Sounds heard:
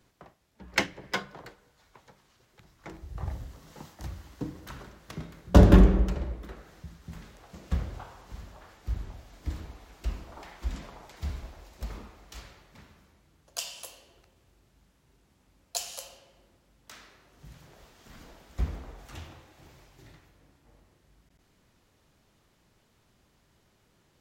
door open close, footsteps, light switch